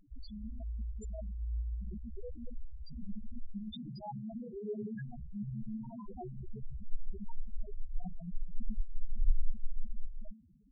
Yangoon temple atmosphere
Recording taken inside small Yangoon temple, with chanting and birds
Chanting, Yangoon, Birds, Temple